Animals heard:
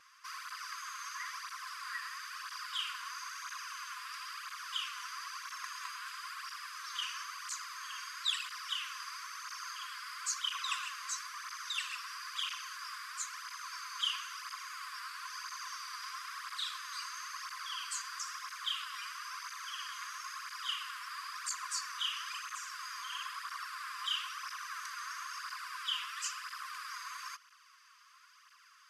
Boat-billed Flycatcher, Rufous-capped Warbler